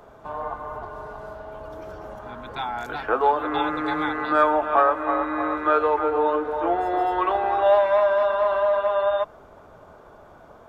Call to prayer (Khan El Khalili rooftop)
Evening call to prayer recorded from a rooftop cafe in Khan El Khalili, Egypt
El, Khan, mosque